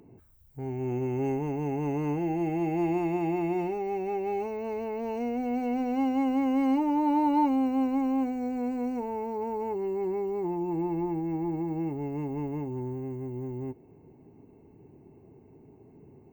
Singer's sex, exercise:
male, scales